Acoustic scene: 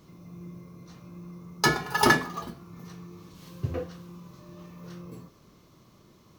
kitchen